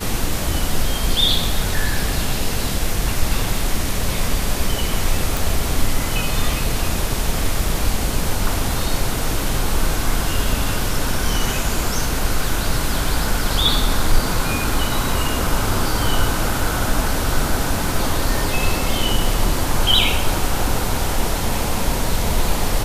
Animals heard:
Blue-headed Vireo, Common Yellowthroat, Hermit Thrush, Northern Parula, Red-winged Blackbird